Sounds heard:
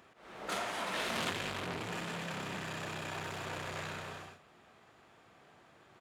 engine starting, engine